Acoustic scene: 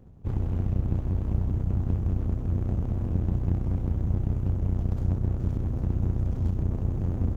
bus